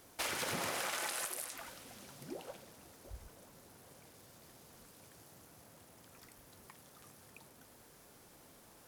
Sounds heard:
splash and splatter, liquid